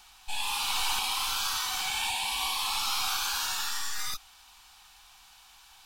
Samples of mosquitos run through a granular effect.